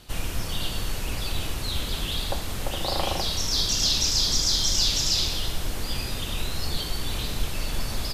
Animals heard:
Black-throated Green Warbler, Eastern Wood pewee, Hairy Woodpecker, Ovenbird, Red-eyed Vireo, Scarlet Tanager